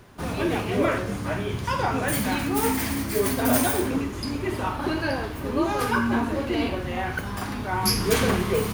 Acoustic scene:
restaurant